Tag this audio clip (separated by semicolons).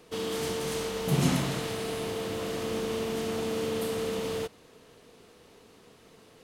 industrial; processing; plastic